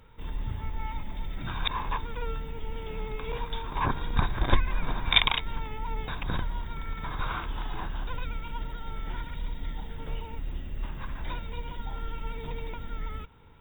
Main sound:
mosquito